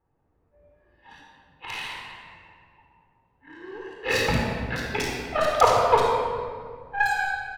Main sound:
sigh